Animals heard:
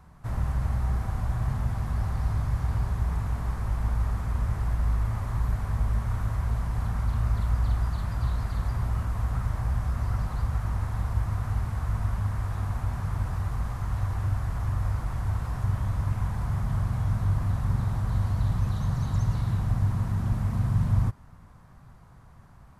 Ovenbird, Yellow Warbler